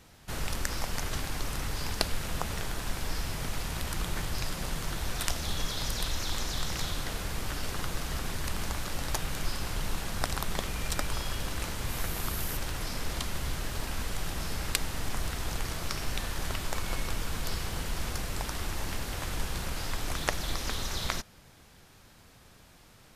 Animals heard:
American Crow, Hermit Thrush, Ovenbird